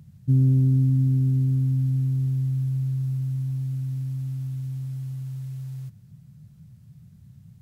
Tape Bass 13
Lo-fi tape samples at your disposal.